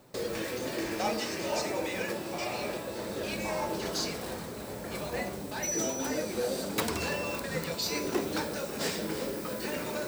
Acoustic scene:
crowded indoor